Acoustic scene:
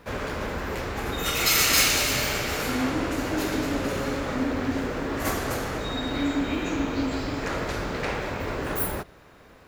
subway station